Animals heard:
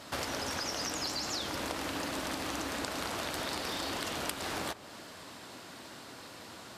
Chestnut-sided Warbler, Mourning Warbler